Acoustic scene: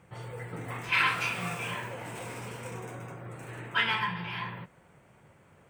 elevator